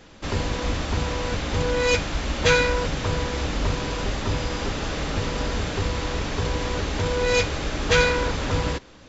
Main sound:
slide rail